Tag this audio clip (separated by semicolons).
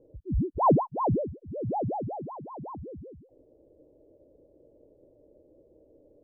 8bit; chippy; chiptone; game; lo-fi; retro; vgm